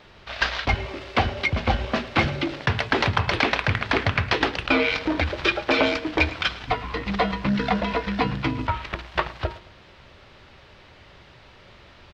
Optigan Drums MG Reel
The second in our series of classic hardware drum sounds, this Reel of 17 drum patterns were taken from our collection of discs for the Optigan!
Designed by Mattel and available from 1971-1976, the Optigan was an organ that used an optical playback system to interpret drawings made on clear discs as sounds. These sounds included organs, guitars, voices and, in some cases, drum loops.
The 17 drum patterns in this Reel exist as individual Splices, all formatted to loop at the same rate— patch EOSG to your favorite clock divider/multiplier and create new rhythms and sequences based around the Optigan loops!
As always, experiment and have fun!
Be sure to check out our Reel of drum patterns from the Casio SK-1 as well:
For more information on the Morphagene, head to our website: